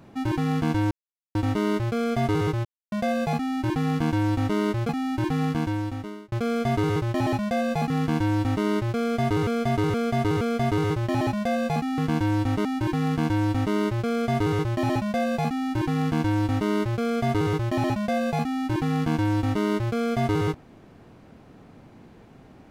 I discovered Beepbox yesterday and decided to try it out, getting the melody as I went. This was the final result. I look forward to do more.
According to my husband it could also be called: Music in a game where you die a lot.
Credits are much appreciated!
I would love to see!
Enjoy!
16-bit, Chiptune-loop, feelgood, rhythm, happy, improvised, loops